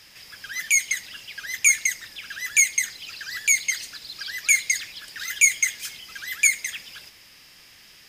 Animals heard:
D'Arnaud's Barbet